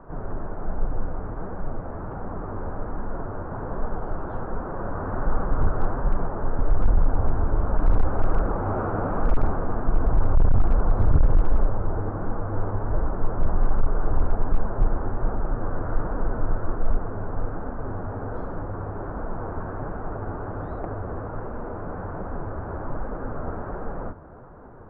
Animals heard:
Hawaii Amakihi, Hawaiian Hawk